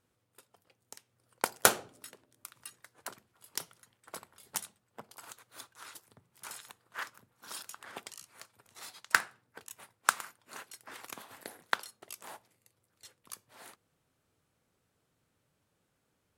Stepping on/crushing small plastic particles
Crushing small plastic items with a shoe on concrete floor. Only effect applied is a 100Hz highpass.